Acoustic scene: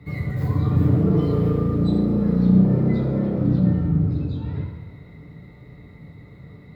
residential area